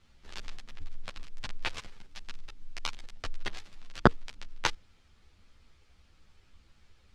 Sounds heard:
crackle